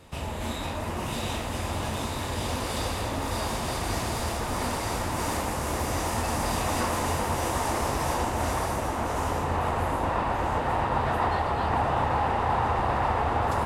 interior underground subway metro train several stations
interior, station, train, tunnel, light-rail, arrives, travel, travelling, underground, arrive, departing, departs, arrival, leaves, leaving, subway, field-recording, metro